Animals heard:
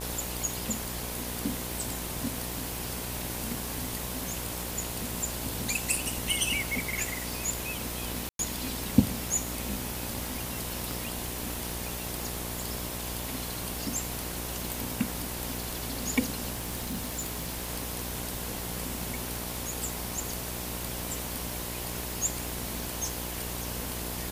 Black-throated Barbet, Mouse-colored Penduline-Tit